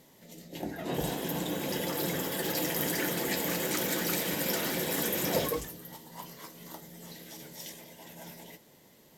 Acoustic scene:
restroom